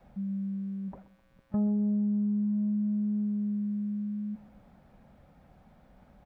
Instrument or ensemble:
electric guitar